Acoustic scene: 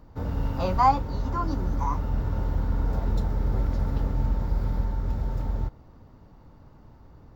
bus